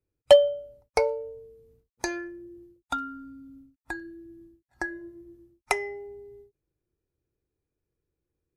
african finger piano
All the notes on an un-tuned finger piano gourd.
detuned, ding, metal